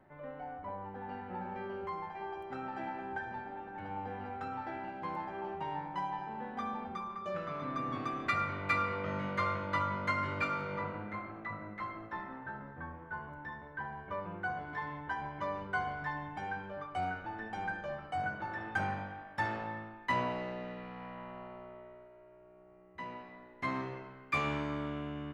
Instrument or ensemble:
solo piano